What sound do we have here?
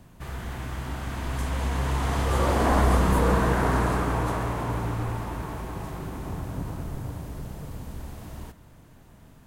amb - cecebre 01
birds, forest, nature, woods